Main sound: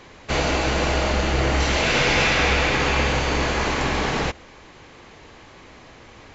fan